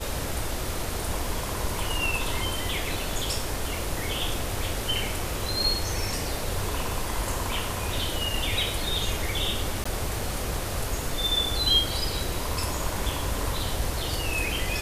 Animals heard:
American Robin, Black-headed Grosbeak, Hermit Thrush